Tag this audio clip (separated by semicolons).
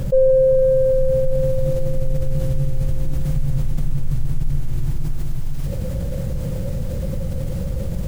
celeste; samples